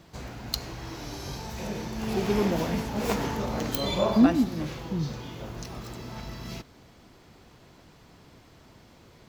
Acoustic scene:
restaurant